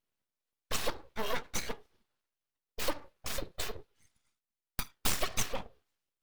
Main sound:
cough